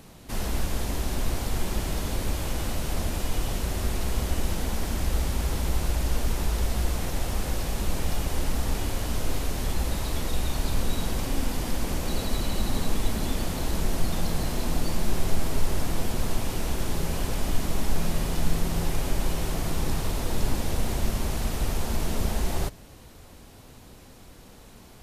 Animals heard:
Red-breasted Nuthatch, Winter Wren